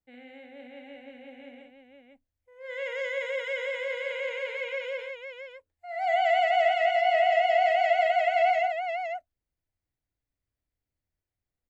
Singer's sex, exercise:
female, long tones